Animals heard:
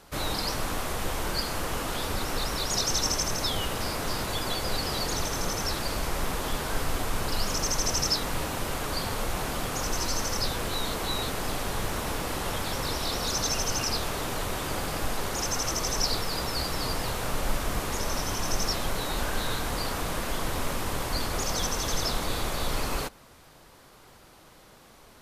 Dusky Flycatcher, MacGillivray's Warbler, Mountain Chickadee, Mountain Quail